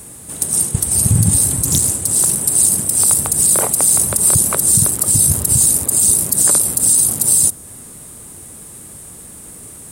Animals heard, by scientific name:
Chorthippus mollis